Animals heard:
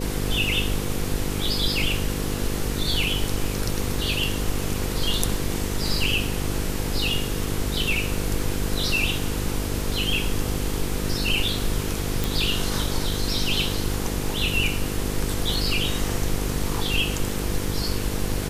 Ovenbird, Red-eyed Vireo